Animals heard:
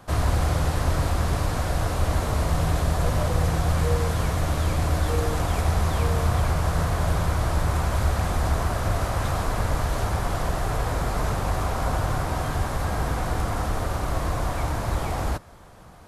Mourning Dove, Northern Cardinal